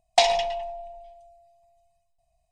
Bright Ping sound. Contact microphone recording with some EQ.
bell, pling, ring